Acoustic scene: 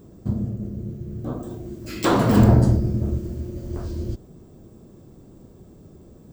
elevator